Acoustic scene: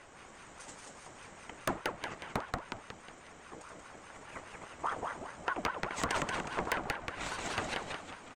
kitchen